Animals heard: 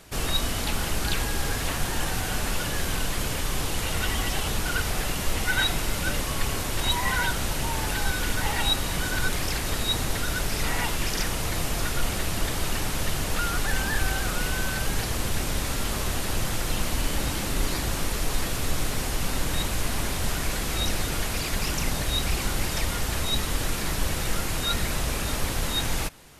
Pygmy Batis